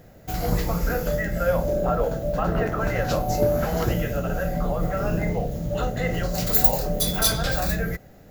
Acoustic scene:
elevator